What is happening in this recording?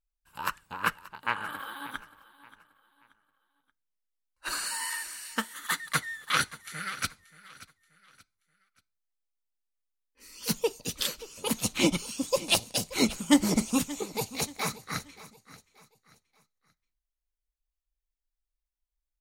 This series of evil laughs ranges from mad scientist to evil thug.